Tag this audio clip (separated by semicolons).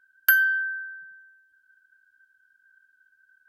clean; sample; toy; metal; musicbox